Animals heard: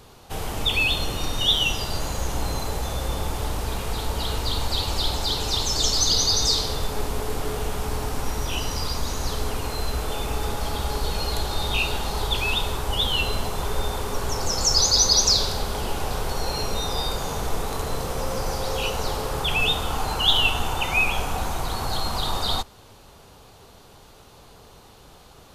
Black-capped Chickadee, Black-throated Green Warbler, Chestnut-sided Warbler, Eastern Wood pewee, Ovenbird, Scarlet Tanager